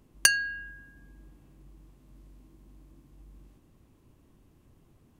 Knock on vase.
Recorded: 11-02-2013.
bottle, knock, tap, vase